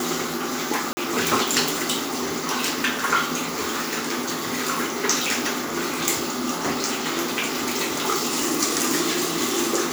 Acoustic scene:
restroom